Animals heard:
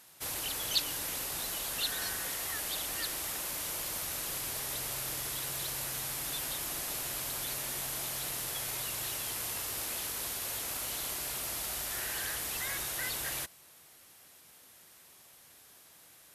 Erckel's Francolin, House Finch